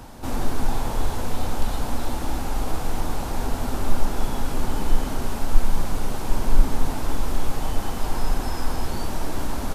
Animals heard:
Black-capped Chickadee, Black-throated Green Warbler, Ovenbird